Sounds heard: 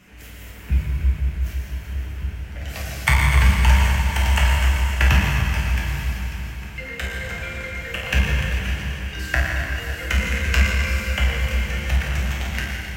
keyboard typing, phone ringing